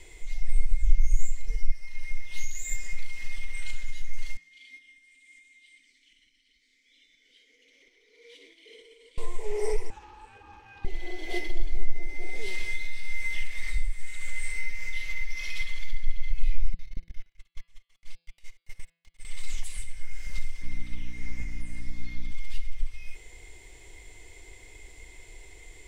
Tropical Dawn HowlerMonkey background
Taken just after dawn in Costa Rica. Found a spot near some Howler Monkeys.
ambient, America, birds, Central, Costa, environment, field-recording, insects, jungle, monkeys, Rica